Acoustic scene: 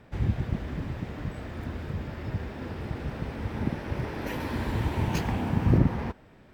street